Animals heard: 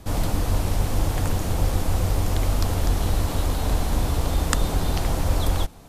Black-capped Chickadee, Ovenbird